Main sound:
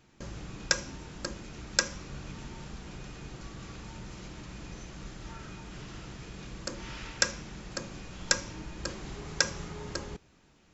valve